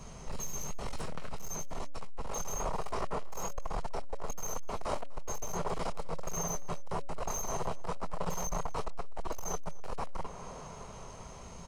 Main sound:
bicycle